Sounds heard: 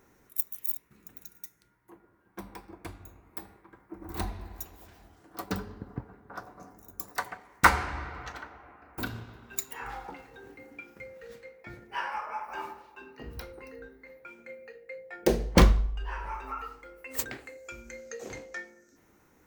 door open close, keychain, phone ringing